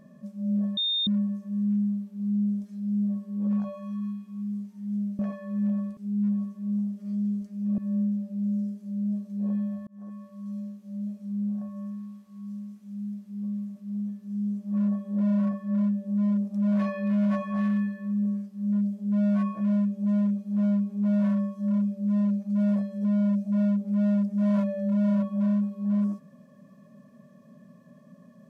hit and stroke of a Tibetan bell recorded in a basement